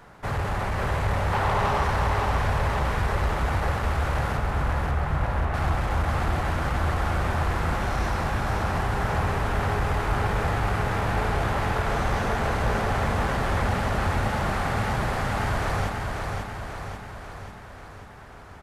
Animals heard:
Gray Catbird